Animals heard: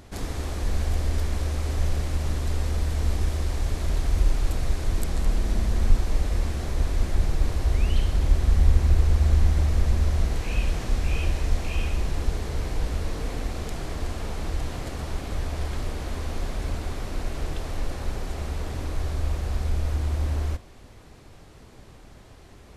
Great Crested Flycatcher